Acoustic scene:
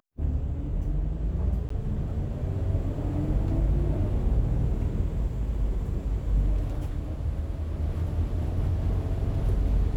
bus